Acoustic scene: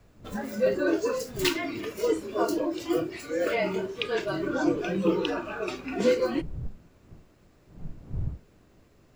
park